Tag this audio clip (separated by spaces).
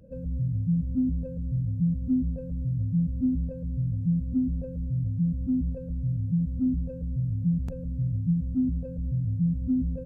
beat mix